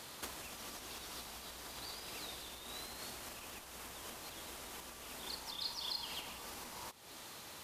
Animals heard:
Eastern Wood pewee, Mourning Warbler